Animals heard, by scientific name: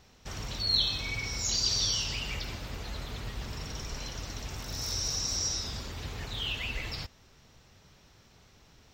Magicicada cassini